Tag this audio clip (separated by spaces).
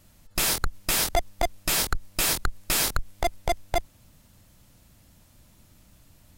80s casio drumloop loop pt1 retro samba